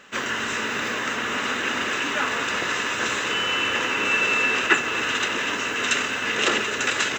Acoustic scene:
bus